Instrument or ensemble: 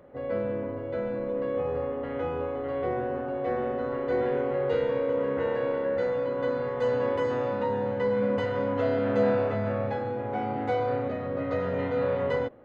solo piano